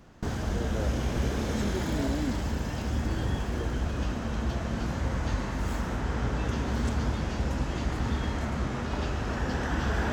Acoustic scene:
street